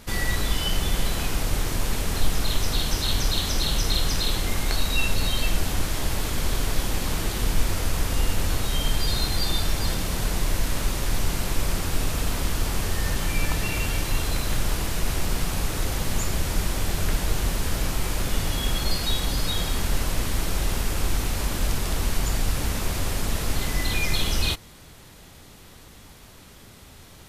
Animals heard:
Black-throated Green Warbler, Hermit Thrush, Ovenbird